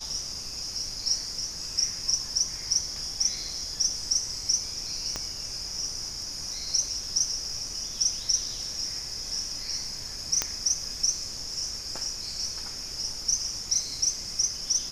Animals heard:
Black-faced Antthrush, Dusky-capped Greenlet, Gray Antbird, Purple-throated Fruitcrow, White-crested Spadebill